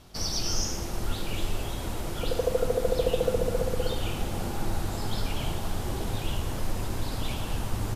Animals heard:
Black-throated Blue Warbler, Pileated Woodpecker, Red-eyed Vireo